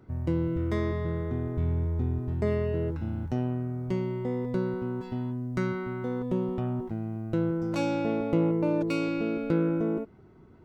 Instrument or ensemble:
acoustic guitar